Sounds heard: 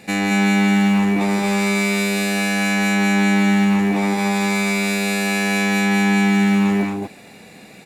engine